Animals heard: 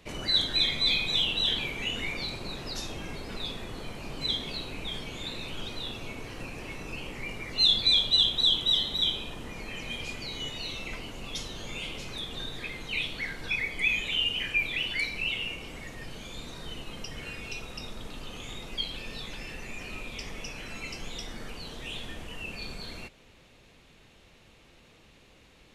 Iiwi, Red-billed Leiothrix